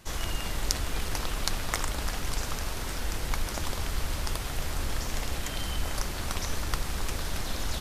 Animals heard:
Hermit Thrush, Ovenbird